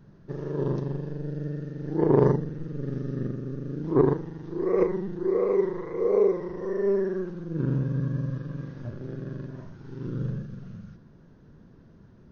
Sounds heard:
growling, animal